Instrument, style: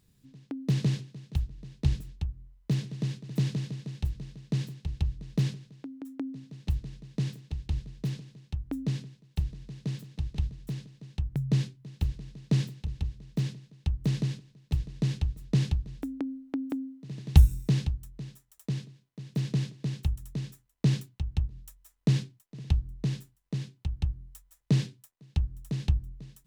drum kit, rock